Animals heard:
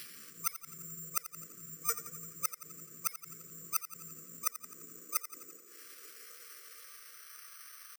Erckel's Francolin